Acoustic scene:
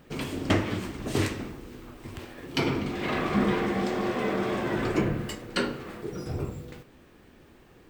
elevator